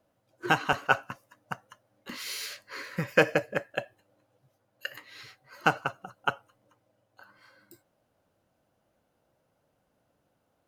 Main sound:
laughter